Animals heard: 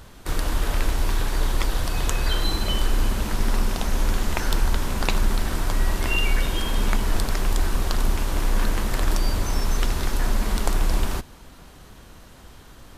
Hermit Thrush, Northern Parula, Ovenbird